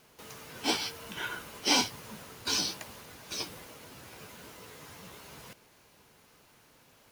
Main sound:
sniff